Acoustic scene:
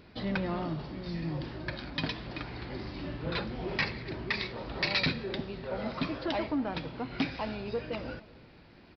restaurant